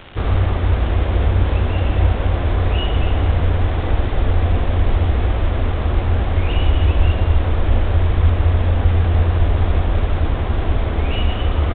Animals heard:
Great Crested Flycatcher